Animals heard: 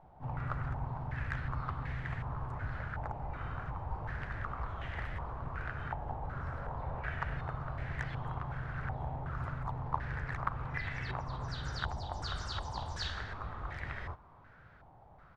Gray Catbird, Ovenbird